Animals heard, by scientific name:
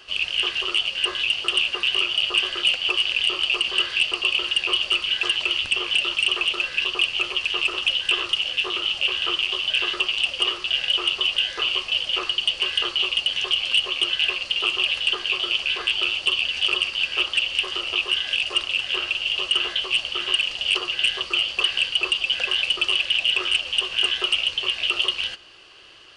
Boana faber, Physalaemus cuvieri, Scinax perereca, Sphaenorhynchus surdus